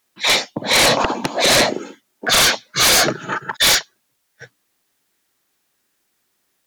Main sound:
sniff